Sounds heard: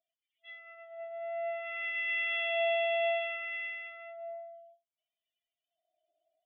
wind instrument and woodwind instrument, musical instrument, music